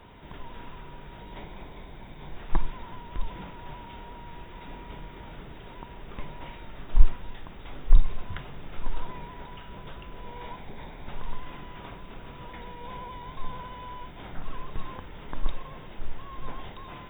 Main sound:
mosquito